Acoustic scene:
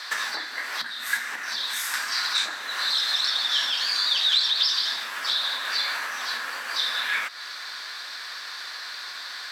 park